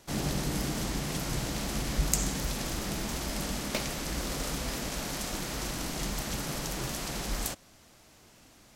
Spring Night Rain2 - (Evosmos - Salonika) 03:15 15.05.12
Thunderstorm and heavy rain again. I recorded this rain sample at 3 in the morning from the balcony of my house.
Using the Adobe Audition 5.5, I increased >7050 Hz freq. region and I added, 60% Reverb, 20% Exciter, 30% Widener, 20% Loudness Maximizer from the "Mastering Effect".
Storm, Environment, Thunder, Ambient, Relax, Night, Rain, Water